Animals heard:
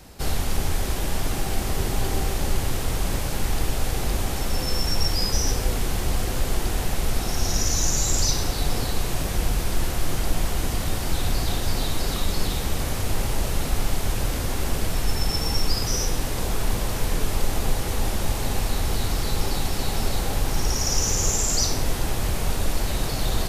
Black-throated Green Warbler, Northern Parula, Ovenbird